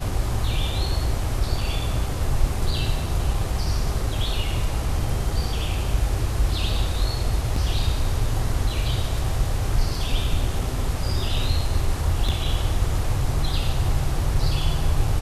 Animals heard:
Eastern Wood-Pewee, Red-eyed Vireo